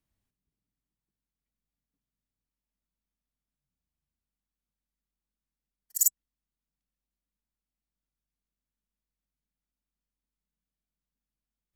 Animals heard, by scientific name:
Pholidoptera transsylvanica